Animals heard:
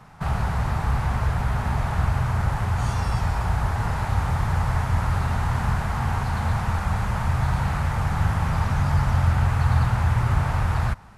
American Goldfinch, Gray Catbird